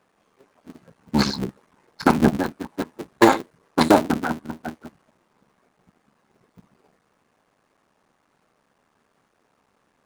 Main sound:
laughter